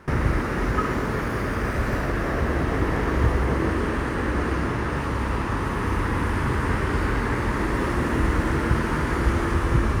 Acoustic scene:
street